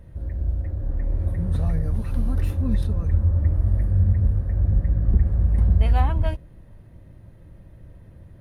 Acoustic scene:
car